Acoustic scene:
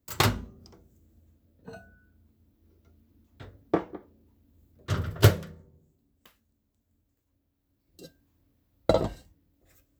kitchen